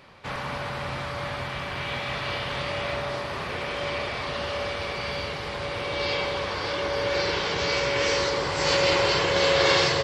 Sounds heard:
fixed-wing aircraft and airplane, aircraft, vehicle